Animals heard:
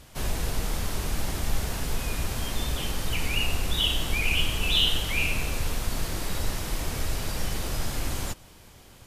Blackburnian Warbler, Hermit Thrush, Scarlet Tanager